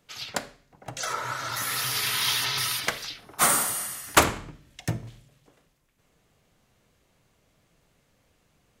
Using a soda stream to fizz up a bottle of water. File conaind a gas hiss and some clunks as the bottle is put in and removed.